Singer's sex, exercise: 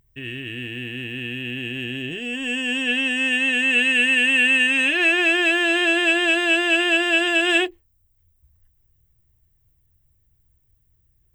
male, long tones